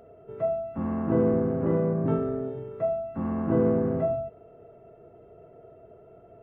Groovy Hip-Hop / Glitch beat
glitch, hop, beat, hip, loop, video, groovy, piano, 100